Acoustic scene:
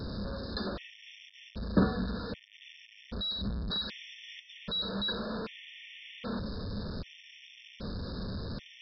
kitchen